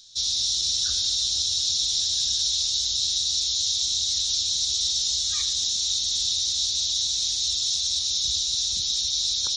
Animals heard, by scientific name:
Psaltoda plaga